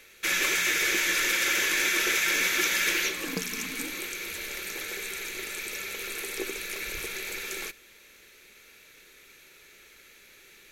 Water tap flow different strenght bathroom CsG
running, sink, tap, water